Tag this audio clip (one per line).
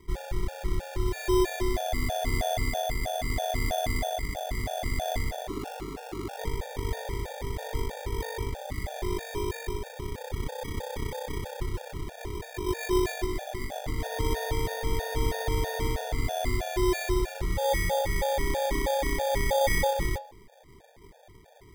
abstract
electro
granular
mutant
mecha
bad
ambience
noise
horror
criminal
cinematic
dark
creepy
future
drama
experiment
atmosphere
film
effect
ambient
monster
illbient
movie
lab
filter
fear
alien
bakground
pad
drone